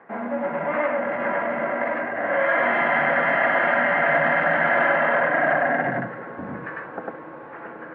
CABINET SQUEAK(echo)
This was a squeaky cabinet hinge. I added the effect to give it a 'haunted house' sound. Thanks. :^)
Hinge, Spooky, Squeak